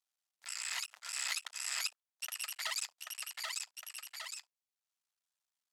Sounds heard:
bird, wild animals, animal